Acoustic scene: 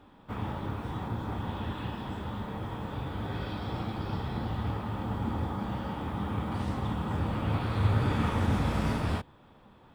residential area